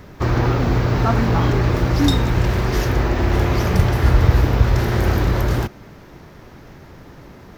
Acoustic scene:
residential area